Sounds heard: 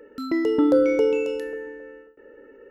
ringtone, telephone, alarm